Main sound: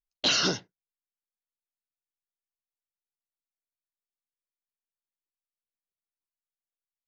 cough